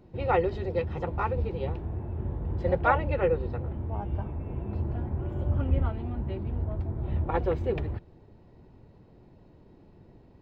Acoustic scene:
car